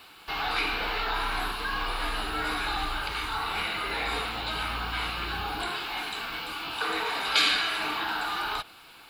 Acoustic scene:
crowded indoor